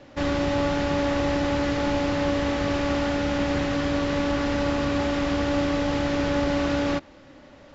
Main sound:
fan